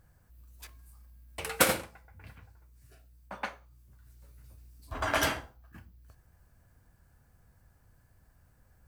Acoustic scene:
kitchen